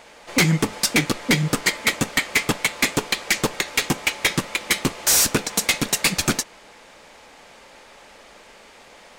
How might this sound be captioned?
generic beatbox 5
5, beatbox, generic, dare-19